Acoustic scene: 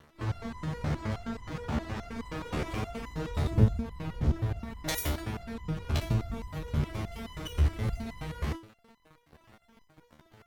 residential area